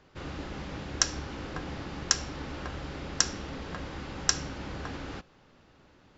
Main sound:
valve